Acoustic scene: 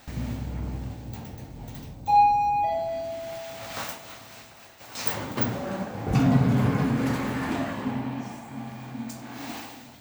elevator